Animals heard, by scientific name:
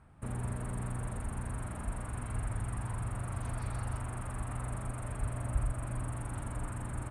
Okanagana canadensis